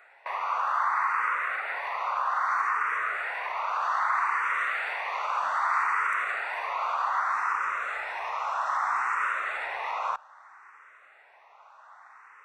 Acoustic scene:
street